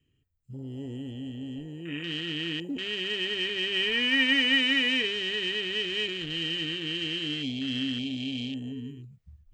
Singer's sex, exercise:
male, arpeggios